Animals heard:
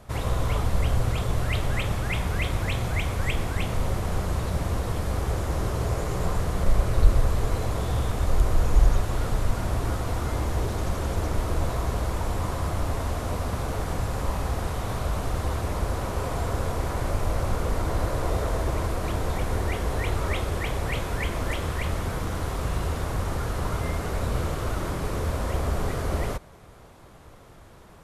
Northern Cardinal